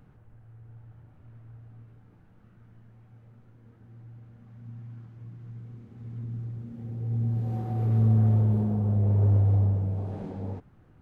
Light Aircraft taking off
A small plane heads down the runway past the mic and takes off.
Recorded with Rode NT4.
cesner, plane, small-plane, take-off